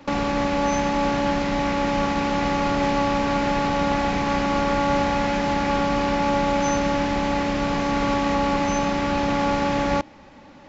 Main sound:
fan